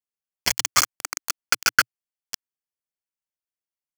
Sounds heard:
crackle, crushing